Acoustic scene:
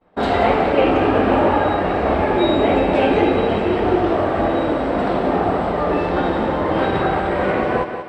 subway station